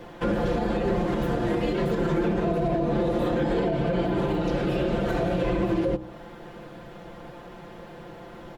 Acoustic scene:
crowded indoor